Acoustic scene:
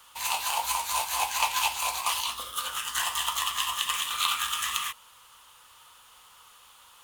restroom